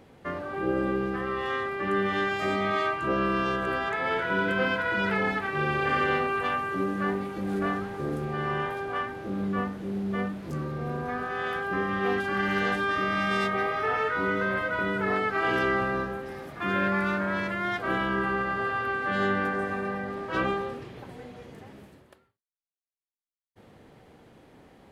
A recording of at street brass band playing at the Christmas Fair in Plaza de la Encarncion in Sevilla Spain. Recorded with a Zoom H2n in 2 channel surround mode.